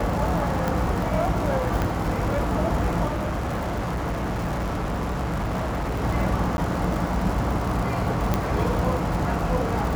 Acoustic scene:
subway station